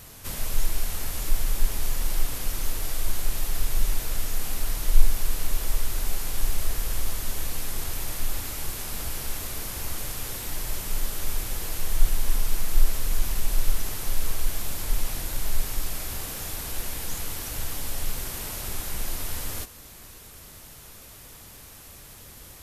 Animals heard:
unidentified bird